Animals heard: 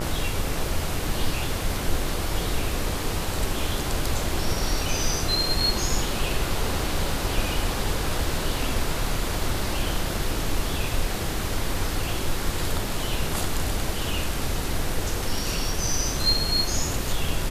Black-throated Green Warbler, Red-eyed Vireo